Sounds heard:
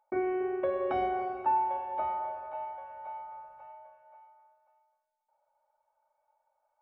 piano, keyboard (musical), musical instrument, music